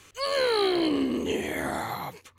WARNING: might be loud
got startled in a game, and it turned into some kind of frustrated growl, and then said yep.